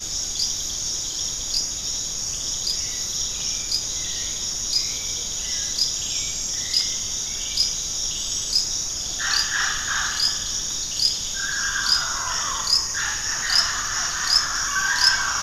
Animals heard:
Black-faced Antthrush, Hauxwell's Thrush, Mealy Parrot